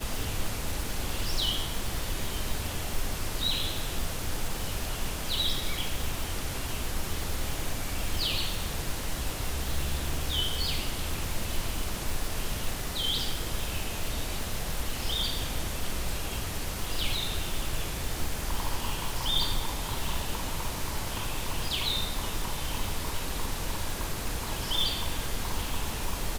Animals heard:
Blue-headed Vireo, Yellow-bellied Sapsucker